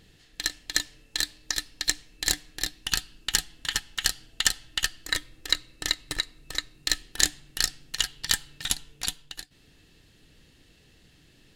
A TV Base as an instrument? Is it possible? Why, yes. Yes it is.
audio, percussion-like, Base, TV, studio